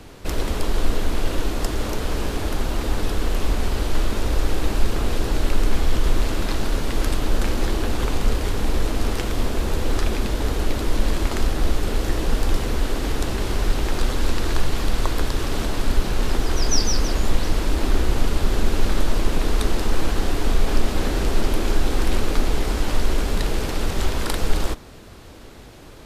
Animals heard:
American Redstart